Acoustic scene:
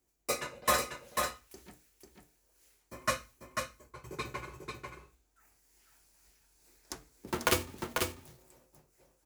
kitchen